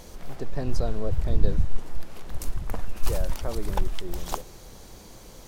000102 0178S4 gravel road walk
Walking on gravel.NTG-2, Tascam-DR60D